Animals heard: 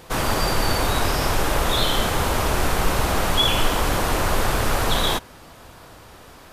Black-throated Green Warbler, Blue-headed Vireo